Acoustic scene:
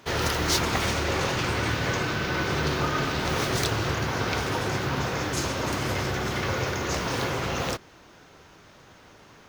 residential area